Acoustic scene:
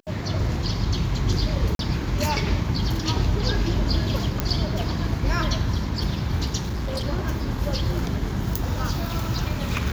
park